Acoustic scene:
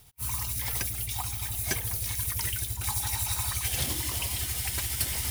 kitchen